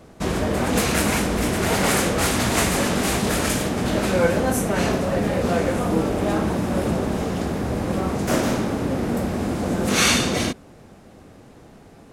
Int coffee bar 2
Stereo recording, Int coffee bar, people talking, staff working. Entrance door open, sound from traffic on wet road from outside.Location: Evita coffee bar, Grønland, Oslo, NorwayEquipment: Olympus LS-10 digital recorder, integrated microphone
bar, coffee, field, int, recording